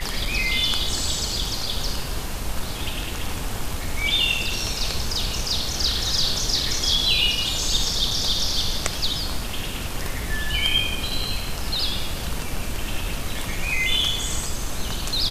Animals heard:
Blue-headed Vireo, Ovenbird, Wood Thrush